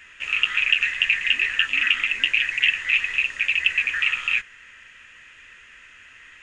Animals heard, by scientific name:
Boana bischoffi, Leptodactylus latrans, Scinax perereca, Sphaenorhynchus surdus